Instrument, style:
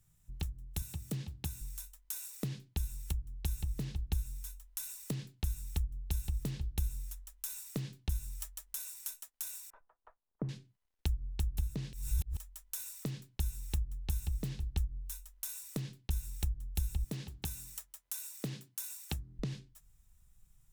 drum kit, hiphop